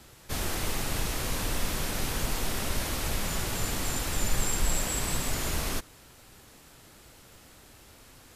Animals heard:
Golden-crowned Kinglet